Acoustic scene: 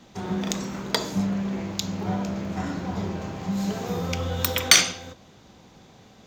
restaurant